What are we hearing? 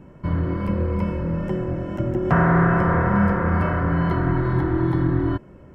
Midnight Wolff Bell
Wuff, Nigts, Light, Bells, Strange